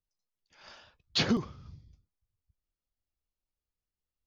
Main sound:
sneeze